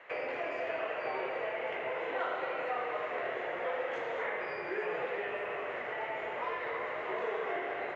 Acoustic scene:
subway station